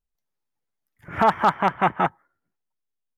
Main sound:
laughter